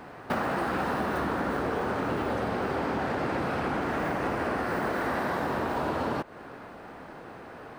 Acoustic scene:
residential area